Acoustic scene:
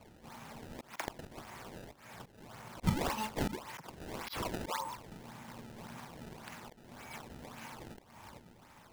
elevator